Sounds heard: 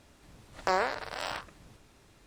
fart